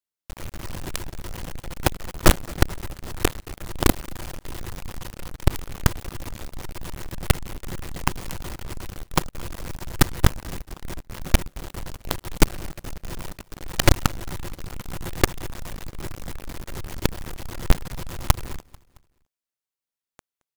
it's synthesized sound
starting, motor, broken, drive, engine, rattles, appliance, inoperative, machine